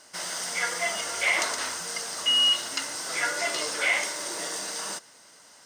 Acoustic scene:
restaurant